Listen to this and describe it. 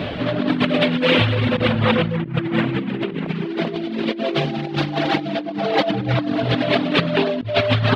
MakeNoise-Morphagene-MotherMisty-AmbientReel
Ambient Reel for MakeNoise Morphagene